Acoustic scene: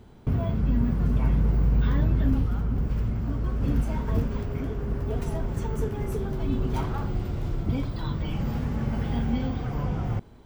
bus